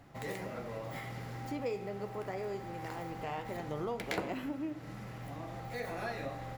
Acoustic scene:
cafe